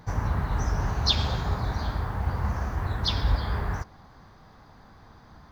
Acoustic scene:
park